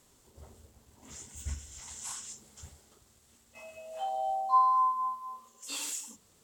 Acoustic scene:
elevator